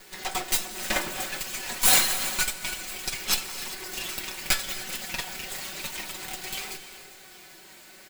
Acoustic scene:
kitchen